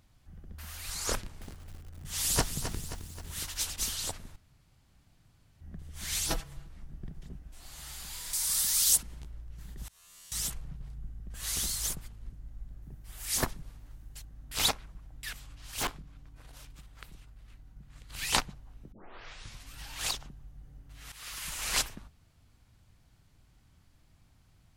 Finger Dragged Across winter Jacket
Finger being dragged on a noisy winter jacket.
cloth, clothes, clothing, fabric, Jacket, material, movement, Noisy, nylon, rubbing, rustling, swhish, swish, textile, texture, Waterproof, Winter